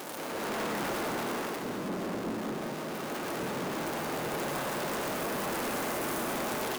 Thunder sound effect 1
Thunder sound recorded with Tascam DR 07 and remastered with Adobe Audition
drip, neighbourhood, strike, weather, nature, water, rolling-thunder, suburb, explosion, lightning, thunder-storm, rumble, thunderstorm, storm, thunder, rain, ambient, field-recording, wind, shower